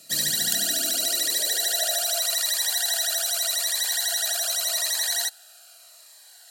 I left a metal water bottle in my car and the water inside froze. When it began to thaw, it made some sounds that you hear in this recording. Recorded with an AT4021 mic into an Apogee Duet.
air, blip, bubbles, cold, ice, squeak